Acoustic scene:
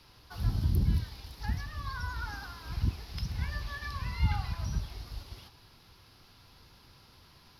park